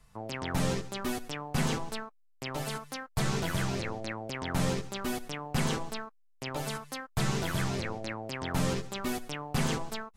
Short psicodelic piece of music